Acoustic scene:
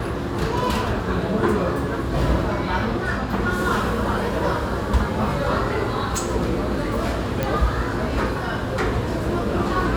cafe